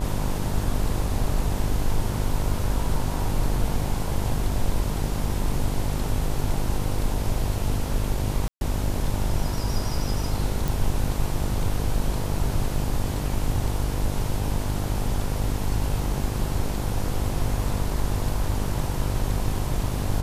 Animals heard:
Yellow-rumped Warbler